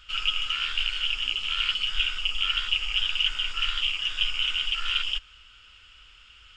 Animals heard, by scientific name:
Scinax perereca, Sphaenorhynchus surdus